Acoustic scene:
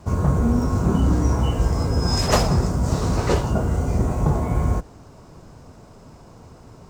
subway